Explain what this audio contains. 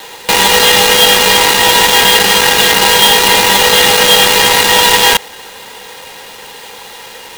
Created using spectral freezing max patch. Some may have pops and clicks or audible looping but shouldn't be hard to fix.
Sound-Effect, Still, Atmospheric, Background, Freeze, Perpetual, Everlasting, Soundscape